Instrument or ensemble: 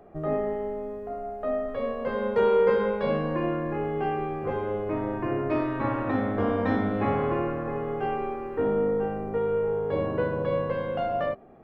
solo piano